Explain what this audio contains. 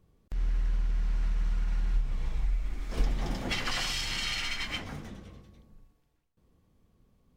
The death-like rattle of an old truck cutting off